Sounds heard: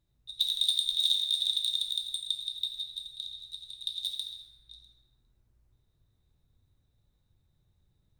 bell